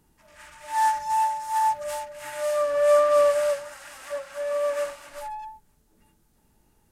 Kaval Play 13
Recording of an improvised play with Macedonian Kaval
Acoustic, Instruments, Kaval, Macedonian